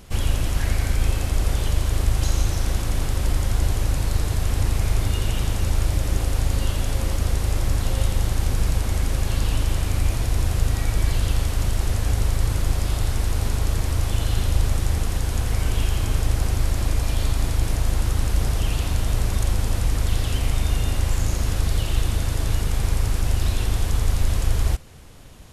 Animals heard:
Red-eyed Vireo, unidentified bird